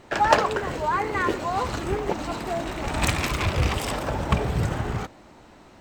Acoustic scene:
residential area